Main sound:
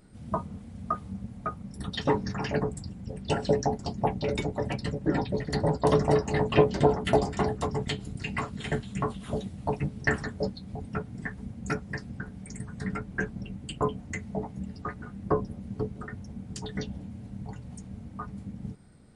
drip